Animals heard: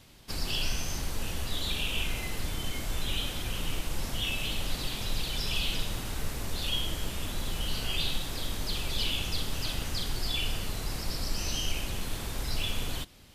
Black-throated Blue Warbler, Eastern Wood pewee, Hermit Thrush, Ovenbird, Red-eyed Vireo